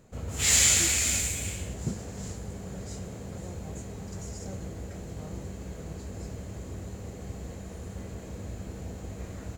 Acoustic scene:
bus